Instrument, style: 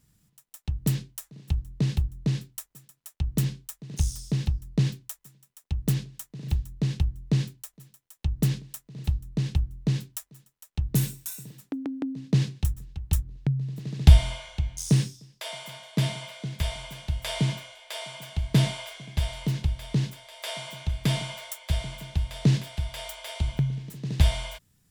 drum kit, funk